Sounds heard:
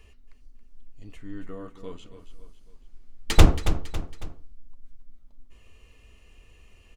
slam, door, domestic sounds and home sounds